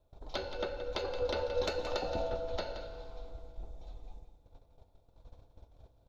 Shaking Gate (slowed)
Shaking a metal chain link gate. SonyMD (MZ-N707) Slowed down in Sound Forge to sound BIGGER.